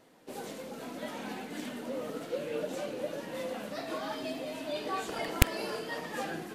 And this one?
this sound about marmaray train station in istanbul